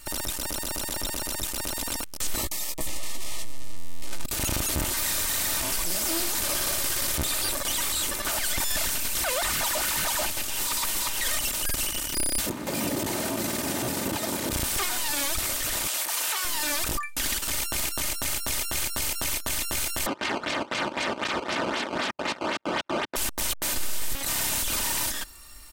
Converted the iTunes installation file to audio.
raw, computer, data, noise